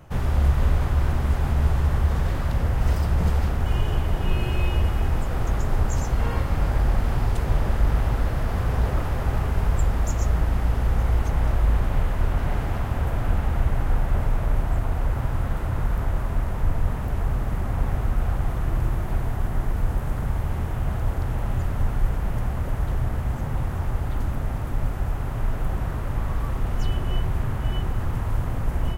0103 Traffic background and birds
Traffic in the background and horns. Some birds
20120118
birds, korea, field-recording, traffic, seoul, horn